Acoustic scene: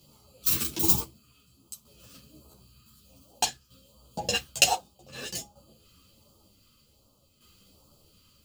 kitchen